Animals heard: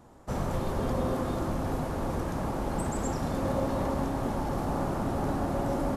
Black-capped Chickadee